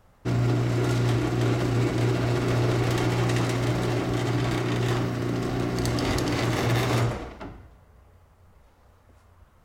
Opening my automatic garage door from the inside of garage, minus the sound of clicking the "open" button on remote.